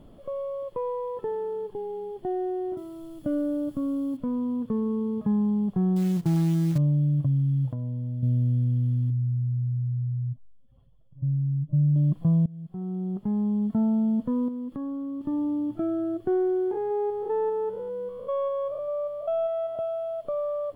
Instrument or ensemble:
electric guitar